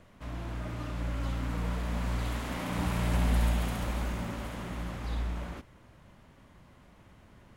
0219 Street Gran Teatro
Traffic and birds. Some people walking and talking in Spanish.
20120324
birds, field-recording, traffic, voice, spanish, caceres, spain, footsteps